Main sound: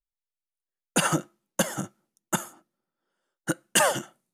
cough